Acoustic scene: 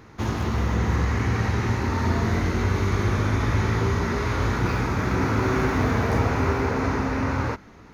street